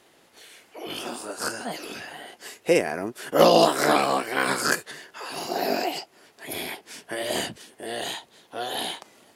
"Temp" zombie noises that made it into the film regardless. "Hey, Adam!"
dead-season, horror, monster, snarl, solo, undead, voice